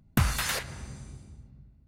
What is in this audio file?
OAI-DE
An excerpt from one of my dubstep tracks.
FL Studio.
fl-studio, fruity-loops, sequence, short, excerpt, drums, dubstep, short-sequence, sample